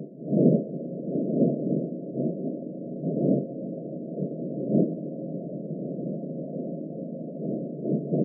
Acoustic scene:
car